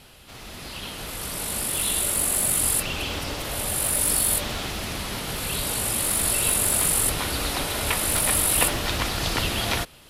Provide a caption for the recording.
Joggers running on a gravel trail at Moraine Hills State Park in Illinois. There are ambient nature sounds like birds and crickets you could probably edit out and loop.